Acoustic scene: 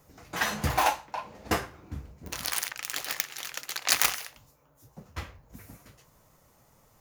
kitchen